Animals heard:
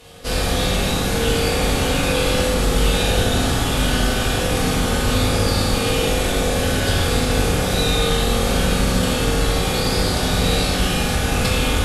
Eastern Wood-Pewee, unidentified bird